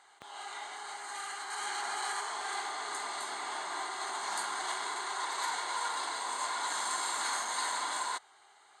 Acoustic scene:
subway